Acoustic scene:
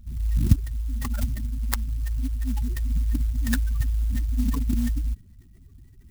car